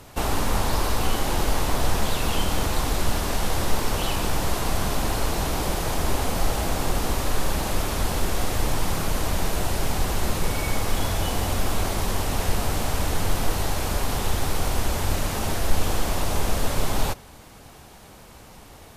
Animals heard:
Hermit Thrush, Red-eyed Vireo